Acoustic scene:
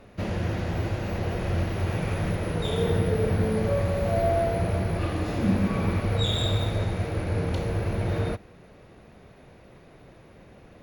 elevator